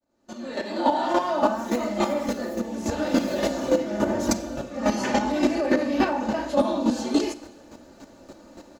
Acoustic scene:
crowded indoor